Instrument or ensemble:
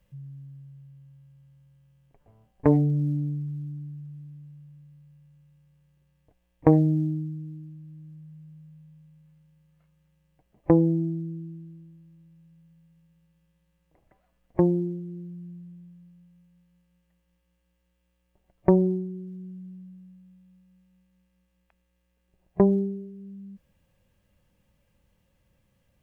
electric guitar